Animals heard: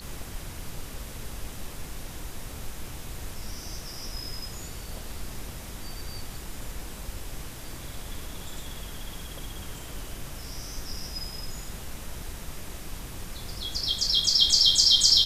Black-throated Green Warbler, Hairy Woodpecker, Ovenbird